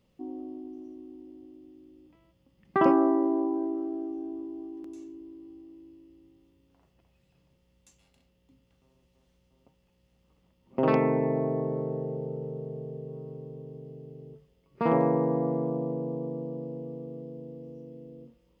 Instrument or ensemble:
electric guitar